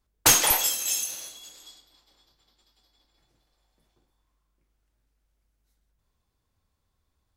Sound of a ceramic cup breaking after being dropped from a height of about 1 metre onto a tiled kitchen floor.